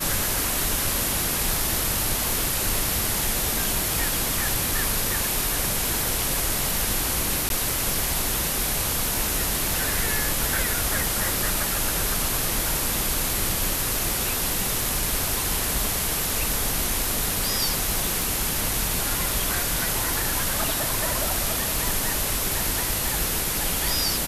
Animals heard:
California Quail, Erckel's Francolin, Hawaii Amakihi, Wild Turkey